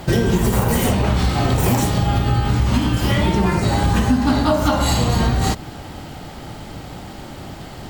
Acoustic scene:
restaurant